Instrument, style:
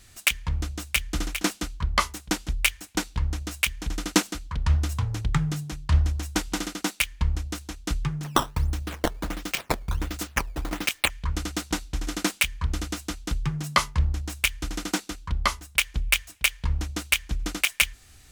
drum kit, latin